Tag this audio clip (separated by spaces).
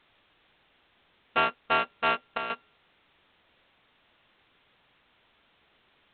Bulb Horn Old Rubber Squeeze